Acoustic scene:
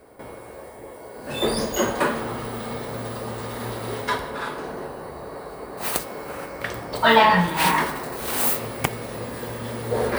elevator